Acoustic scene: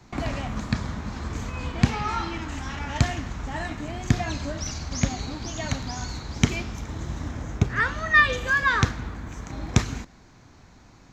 residential area